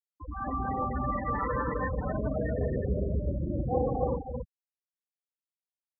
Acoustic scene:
subway station